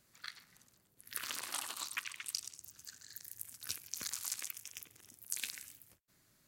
Recorded myself squishing up some pumpkin guts with a rode m5